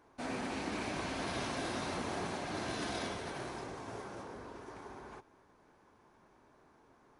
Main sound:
train